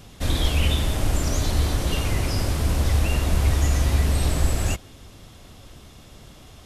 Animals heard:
Black-capped Chickadee